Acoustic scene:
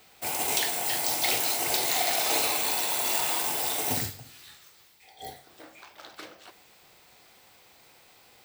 restroom